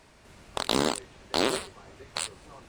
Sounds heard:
fart